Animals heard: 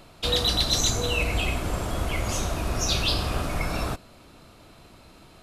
Gray Catbird, Red-winged Blackbird